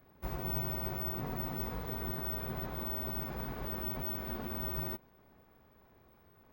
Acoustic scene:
elevator